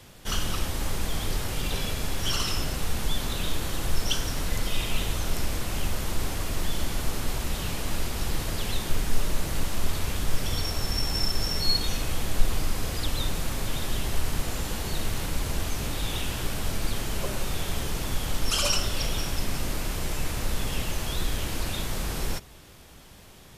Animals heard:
Black-throated Green Warbler, Blue-headed Vireo, Unknown Mammal, Wood Thrush